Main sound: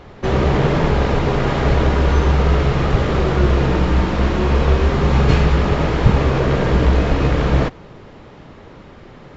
fan